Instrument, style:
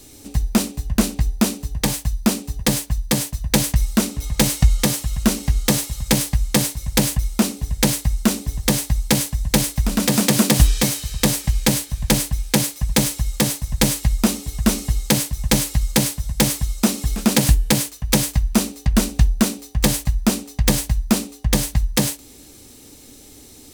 drum kit, punk